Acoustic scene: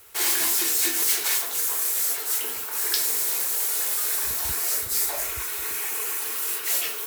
restroom